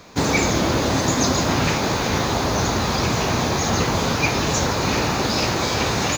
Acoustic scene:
park